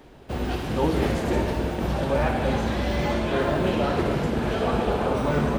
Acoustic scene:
crowded indoor